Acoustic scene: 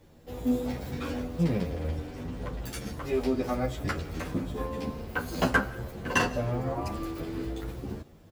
restaurant